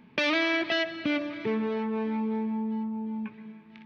key jaz epi 3 oc 8
Short "octave" guitar sample made with my Epiphone Les Paul guitar through a Marshall amp and a cry baby wah pedal. Some reverb added. Part of my Solo guitar cuts pack.